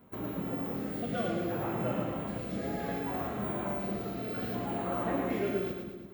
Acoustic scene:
cafe